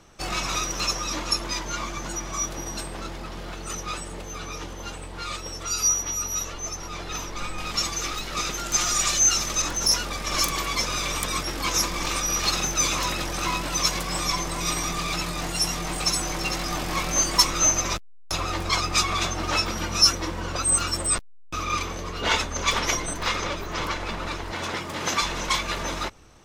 BULLDOZER SMALL CU
A Small but obnoxious Caterpillar bulldozer levelling a road. Mono sennhieser 416. Used for tank passing close up or use your imagination.